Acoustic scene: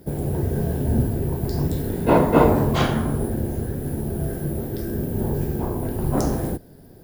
elevator